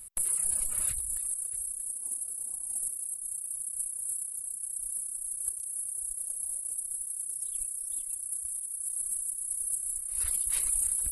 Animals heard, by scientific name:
Okanagana canescens